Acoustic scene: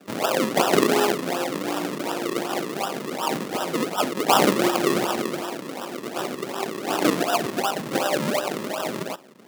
cafe